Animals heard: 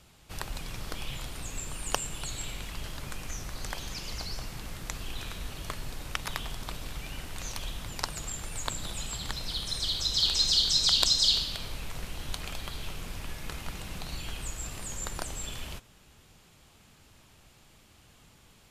American Robin, Black-capped Chickadee, Blackburnian Warbler, Eastern Kingbird, Ovenbird, Red-eyed Vireo, Yellow Warbler